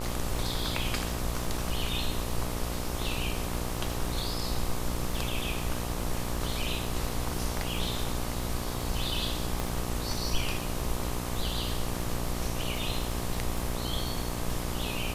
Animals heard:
Red-eyed Vireo